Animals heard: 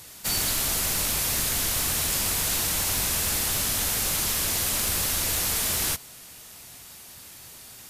Black-throated Green Warbler